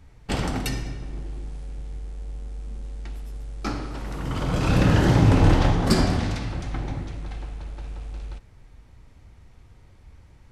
tafel rauf und runter
Tafel wird nach oben und unten geschoben.
recorded on zoom H2
we push a blackboard up and down.
recorded on zoom H2
ger, klassenzimmer, schule, sfx, tafel, usche